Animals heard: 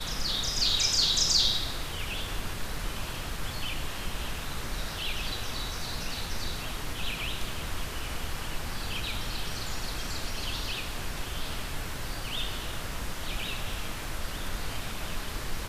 Blackburnian Warbler, Ovenbird, Red-eyed Vireo